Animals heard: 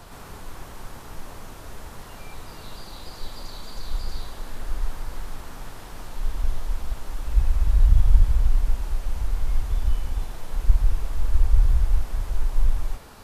Hermit Thrush, Ovenbird